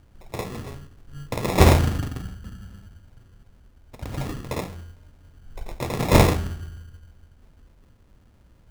door wood old with inlaid glass close hard rattle or window pane shutter
close, door, glass, hard, inlaid, old, or, pane, rattle, shutter, window, wood